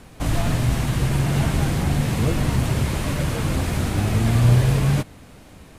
130926-001 Trafalgar Square Central near Fountains
Sept 2013 recording of traffic at Trafalgar Square Central, London.
Part of an architectural student project investigating the city.